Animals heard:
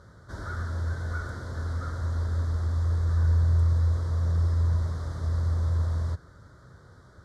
American Crow